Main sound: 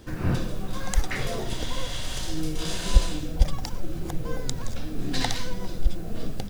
mosquito